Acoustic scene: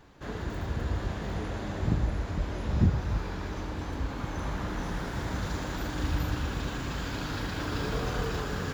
street